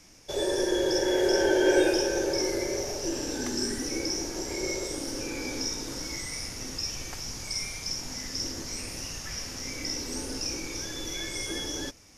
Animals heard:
Amazonian Grosbeak, Hauxwell's Thrush, Plain-winged Antshrike